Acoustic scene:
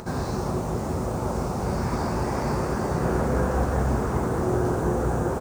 street